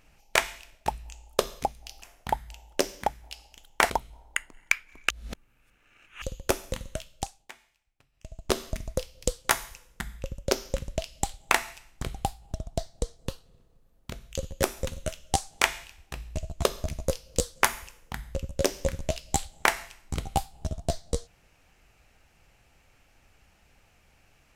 Body percussion rhythm made by lips, torax, snap fingers, thighs, mute and bright palms, palm on the cheek and click tongue. Recorded with RODE NT1-A condenser microphone.